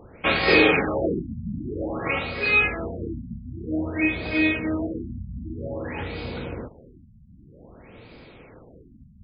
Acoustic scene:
restaurant